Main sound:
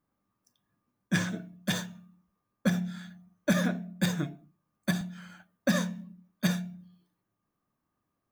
cough